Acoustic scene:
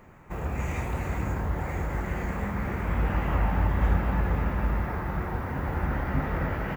residential area